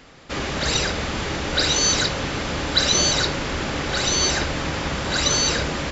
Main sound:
slide rail